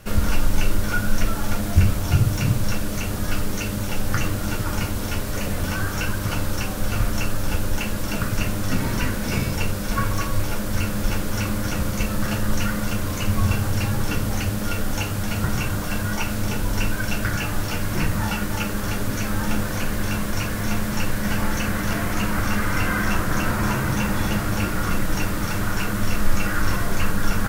indoors ambient room tone clock ticking distant TV
distant, tv, indoors, tone, ticking, clock, ambient, room